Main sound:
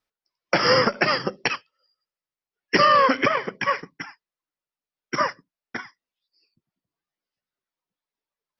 cough